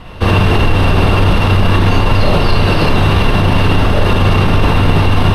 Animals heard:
Cabanis's Ground-Sparrow